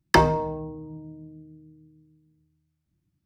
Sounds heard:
bowed string instrument, musical instrument, music